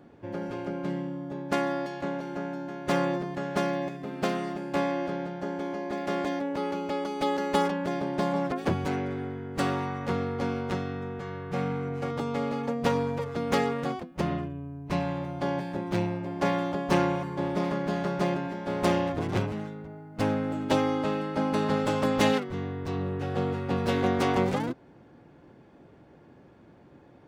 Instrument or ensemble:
acoustic guitar